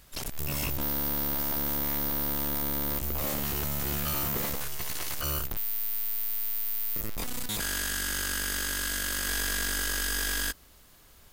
created by importing raw data into sony sound forge and then re-exporting as an audio file.
clicks, data, glitches, harsh, raw